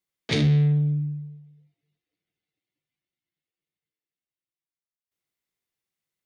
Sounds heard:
guitar, plucked string instrument, musical instrument, music